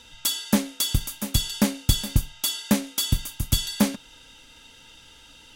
Acustic Drums simulator from Electronic drums recorded with software hydrogen.
Bateria eletronica gravada com software hydrogen
bateria, eletronic, eletronica, loop, Acustic, drums, drum-loop